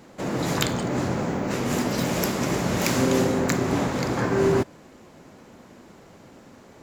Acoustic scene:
restaurant